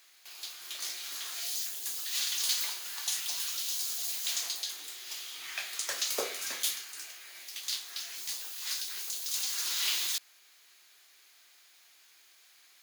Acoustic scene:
restroom